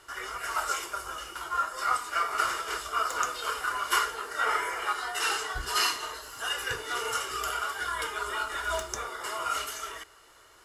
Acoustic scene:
crowded indoor